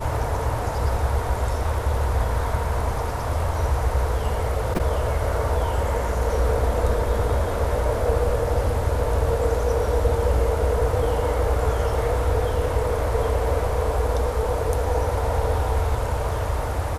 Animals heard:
Black-capped Chickadee, Northern Cardinal